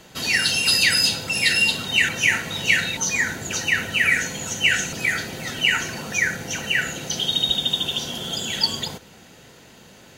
6am the sun is rising in October. The days are hot and storms are gathering.